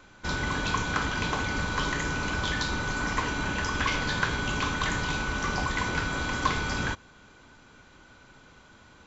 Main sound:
pump